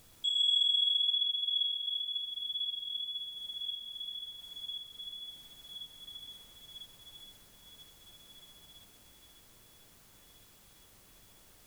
Tibetan bell bought from Horniman Museum, London and recorded in my garage, Forest Hill, London or was it the loft? ice resonance